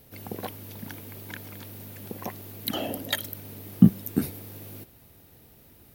Swallowing cereals
Some spoon sounds can be heard.
breakfast, cereals, chew, chewing, food, morning, spoon, swallowing